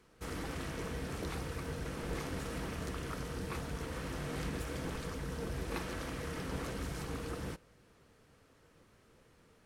Bosch Dishwasher Sound - 3 Feet in Front
Just motor sounds of dishwasher running in kitchen with hard floor, and hard lid. Recorded with Zoom H4n built in mics.
bosch, dishwasher